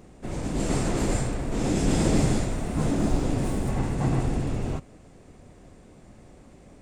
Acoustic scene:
subway